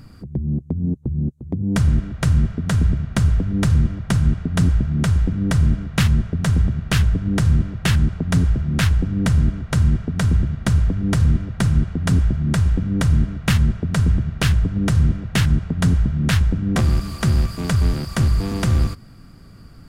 tea-tyme!
minimalist house track I made in renoise
house, dance, electronic, minimal, edm, sequel, trance, synth, rave, basic, loop, acid, bass, yowuddup, techno, atmosphere, electro, ambient, club, music